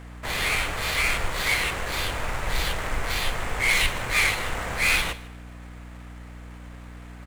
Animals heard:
Steller's Jay